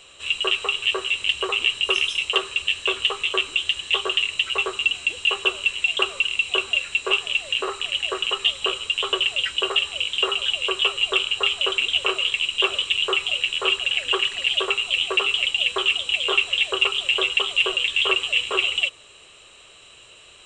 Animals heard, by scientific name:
Boana bischoffi, Boana faber, Leptodactylus latrans, Physalaemus cuvieri, Sphaenorhynchus surdus